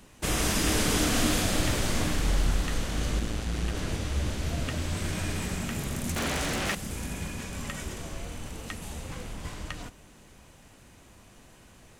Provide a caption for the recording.
Recording of the audible traffic lights to help blind people in Amsterdam. M-Audio Microtrack with it's own mic.
amsterdam, blind, city, field-recording, traffic, traffic-lights